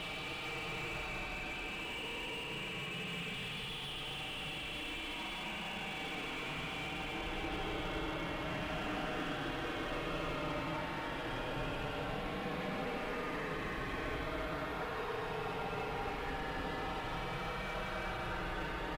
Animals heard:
Black-throated Blue Warbler, Blue Jay, Red-eyed Vireo